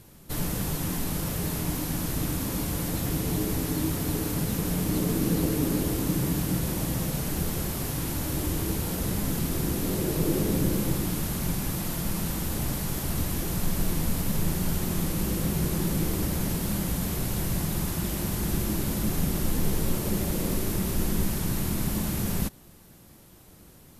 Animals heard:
Gray-crowned Rosy-Finch